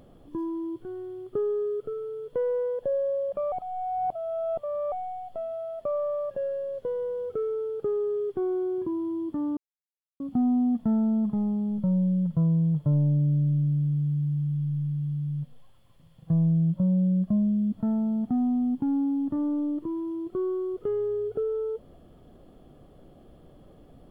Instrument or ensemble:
electric guitar